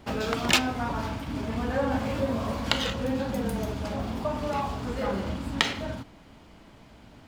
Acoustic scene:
crowded indoor